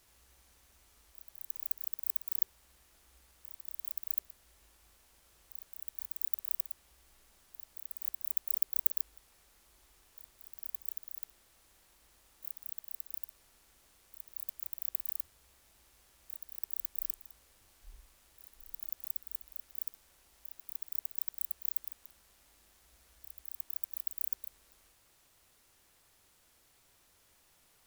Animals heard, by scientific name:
Barbitistes yersini